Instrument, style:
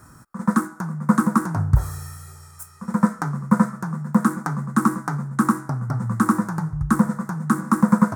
drum kit, soul